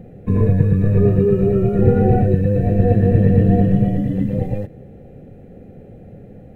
Electronic voice stutter
Stuttering electronic voice with a lot of sibilants.
Made with Clavia Nord Modular.
electronic, synthesized-voice, texture, vocaloid